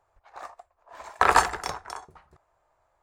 Pencil's falling